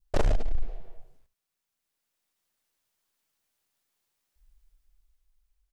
Missile Blast 2
A rocket launching sound slightly edited with some EQ an extra layer to make it sound deeper. Derived from a rocket being launched on 2020's Guy Fawkes night.